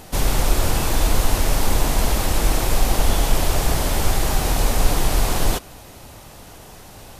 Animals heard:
Blue-headed Vireo